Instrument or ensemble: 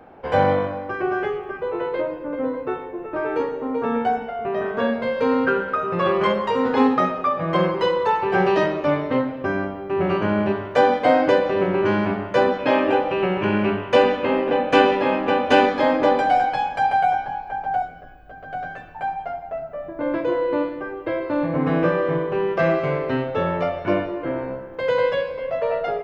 solo piano